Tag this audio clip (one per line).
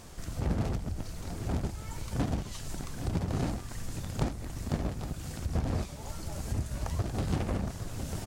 field
recording